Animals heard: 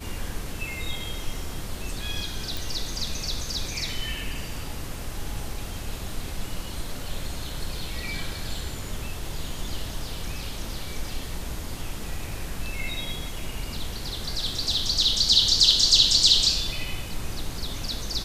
Blue Jay, Cedar Waxwing, Ovenbird, Wood Thrush